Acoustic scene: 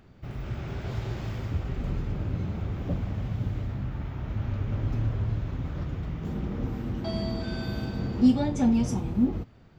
bus